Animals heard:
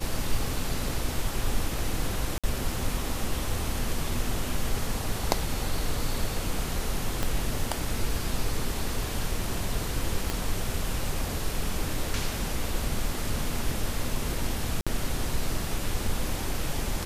Pine Warbler